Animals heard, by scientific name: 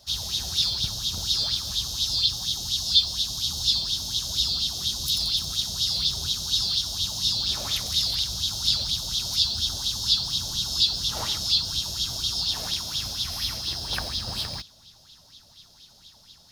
Neotibicen winnemanna